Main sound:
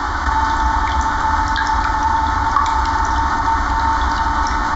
pump